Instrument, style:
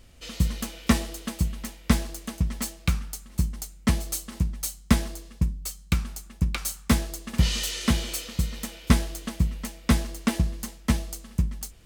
drum kit, dance